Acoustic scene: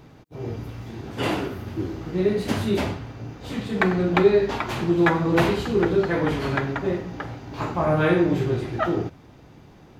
restaurant